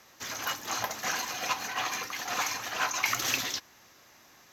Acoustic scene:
kitchen